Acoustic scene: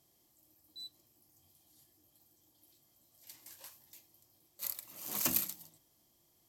kitchen